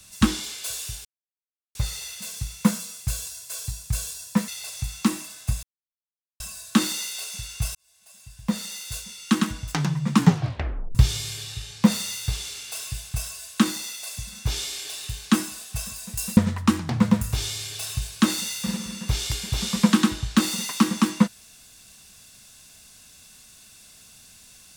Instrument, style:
drum kit, hiphop